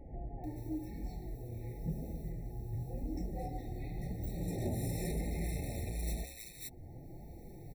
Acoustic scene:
elevator